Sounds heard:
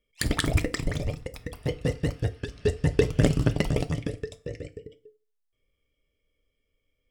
gurgling, water